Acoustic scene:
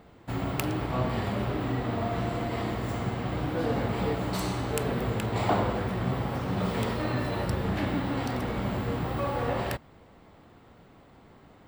cafe